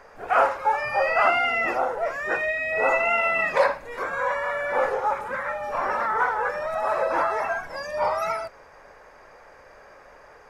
A pack of Alaskan Huskies barking and whimpering.
animal, bark, barking, canine, crying, dog, dogs, howl, pack, puppy, whimpering, whining, woof